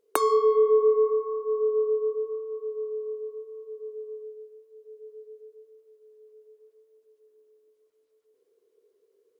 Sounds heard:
chink and clink, glass